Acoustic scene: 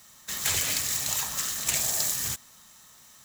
kitchen